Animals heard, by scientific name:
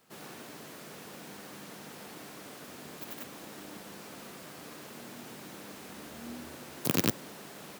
Poecilimon chopardi